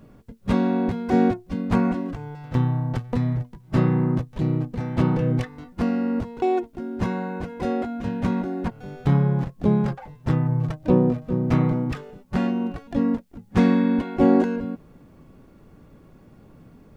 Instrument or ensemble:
acoustic guitar